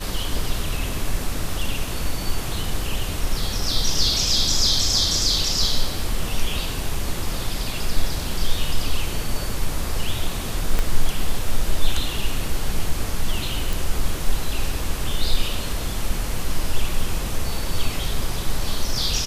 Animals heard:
Black-throated Green Warbler, Ovenbird, Red-eyed Vireo